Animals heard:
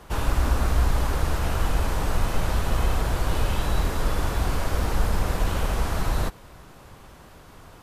Cedar Waxwing, Red-breasted Nuthatch